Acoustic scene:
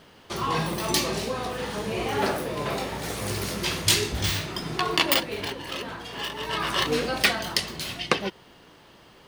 restaurant